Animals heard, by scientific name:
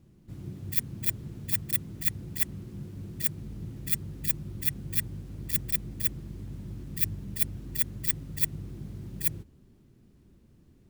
Tessellana orina